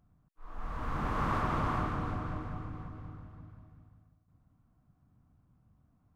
A windy transition created by using FM synthesis. Recorded with Sony Sound Forge Audio 10.
abstract, digital, effect, electric, freaky, future, fx, noise, sci-fi, sfx, sounddesign, soundeffect, strange, suspense, transition